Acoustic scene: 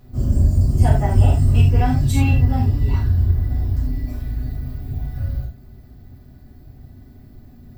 car